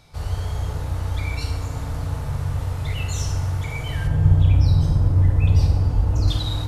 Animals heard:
Gray Catbird